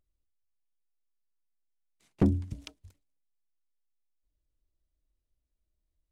Throwing logs of wood on a small pile. Choose the right sound snippet for your purpose.